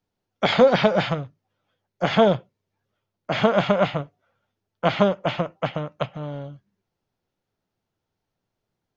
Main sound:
cough